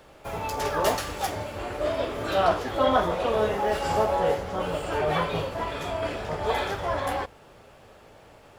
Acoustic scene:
crowded indoor